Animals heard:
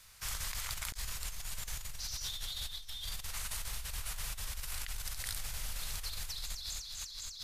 Black-and-white Warbler, Black-capped Chickadee, Black-throated Green Warbler, Ovenbird